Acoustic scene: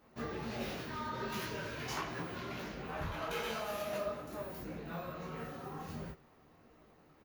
cafe